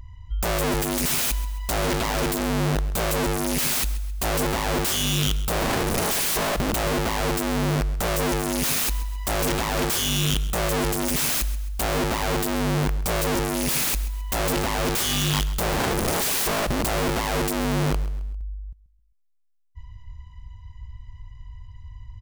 A mellow trap drum loop, with rimshots, agogo, sliding 808s, backwards sleigh bells and violins. If you end up rapping or singing over it or otherwise incorporating it into your own music, I'd love to hear the results - please leave a link in the comments.
95-bpm, beat, drum, loop, percussion, rhythm, trap